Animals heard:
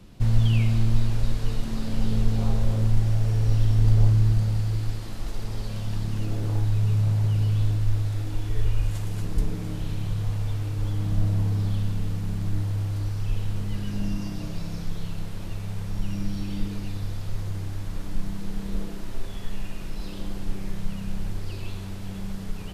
Black-throated Green Warbler, Broad-winged Hawk, Chestnut-sided Warbler, Ovenbird, Red-eyed Vireo, Veery, Wood Thrush